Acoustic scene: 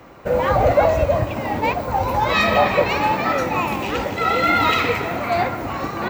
residential area